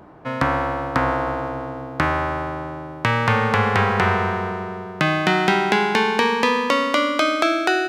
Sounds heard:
keyboard (musical), musical instrument, music